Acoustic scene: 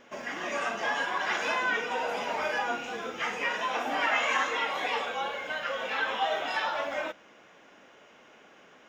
restaurant